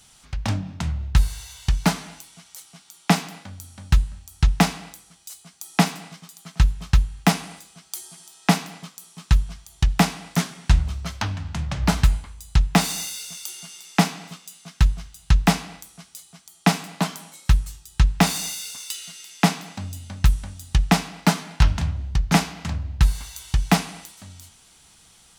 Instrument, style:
drum kit, rock